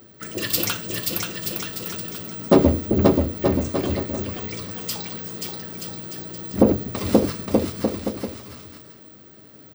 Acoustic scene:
kitchen